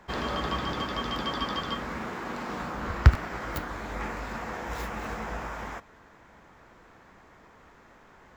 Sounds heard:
phone ringing